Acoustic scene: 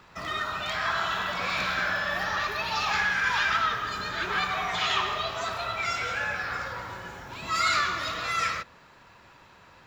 park